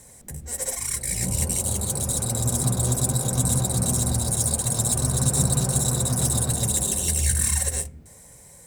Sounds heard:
squeak